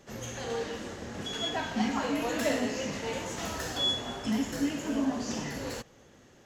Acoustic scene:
subway station